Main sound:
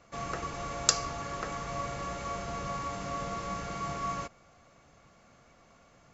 valve